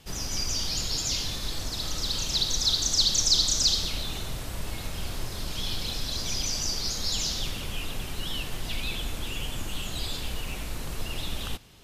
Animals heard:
Black-and-white Warbler, Chestnut-sided Warbler, Mourning Warbler, Ovenbird, Red-eyed Vireo, Scarlet Tanager